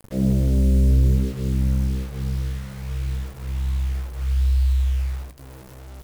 C2 Morph Bass
Recorded with Volca FM and Microbrute, processed with DOD G10 rackmount, Digitech RP80 and Ableton